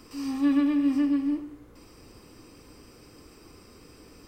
ghostly giggle
haunted, paranormal, giggle, creepy, phantom, haunting, sinister, ghost, horror, ghostly, spooky